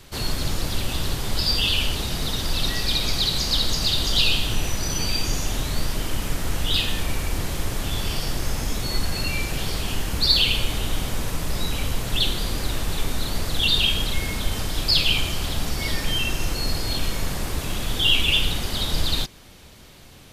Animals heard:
Black-throated Green Warbler, Eastern Wood pewee, Ovenbird, Red-eyed Vireo, Wood Thrush